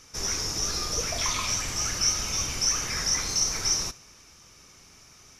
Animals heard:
Horned Screamer, Russet-backed Oropendola, Undulated Tinamou